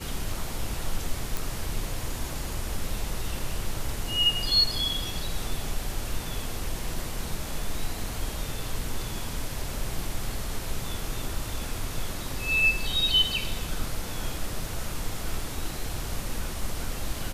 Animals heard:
American Crow, Blue Jay, Eastern Wood pewee, Hermit Thrush, Ovenbird